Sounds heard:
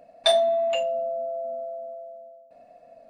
doorbell, door, domestic sounds and home sounds, alarm